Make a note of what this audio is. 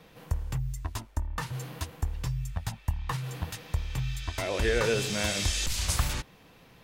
Here It Is Man 140bpm 16 Bars
Dubstep beat with orchestra and sample
Beats, Dubstep, loops, mixes, samples